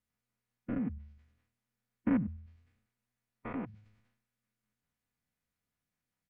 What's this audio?
1983 Atlantex MPC analog Drum Machine tom drum sounds